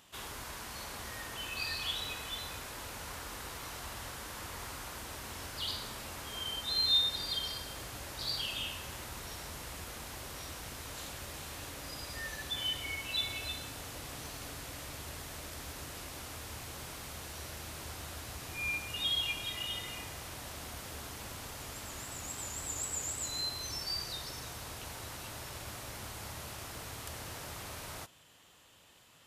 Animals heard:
Black-and-white Warbler, Hermit Thrush, Red-eyed Vireo